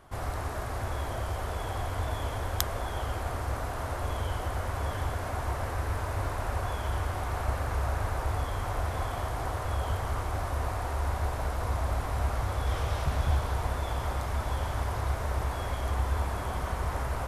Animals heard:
Blue Jay